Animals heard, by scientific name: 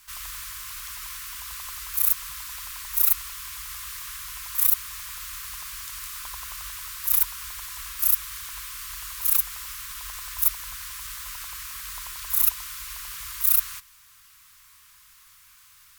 Pterolepis spoliata